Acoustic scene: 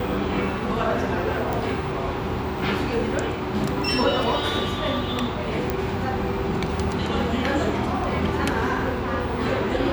restaurant